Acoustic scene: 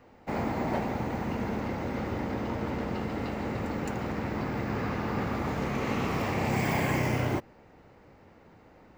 street